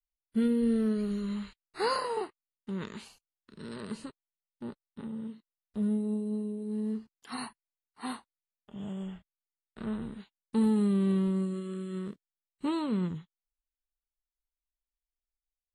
Reacs Girl3
Humm, mmm, Girl, reacs